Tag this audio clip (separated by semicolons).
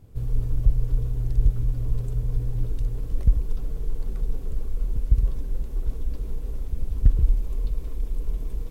a; Chilled; Crackle; Crackling; Food; freezer; Frozen; Ice; inside; Sounds